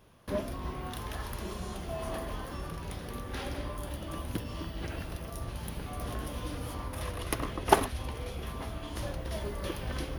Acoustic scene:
crowded indoor